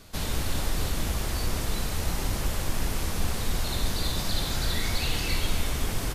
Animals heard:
Hermit Thrush, Ovenbird, Swainson's Thrush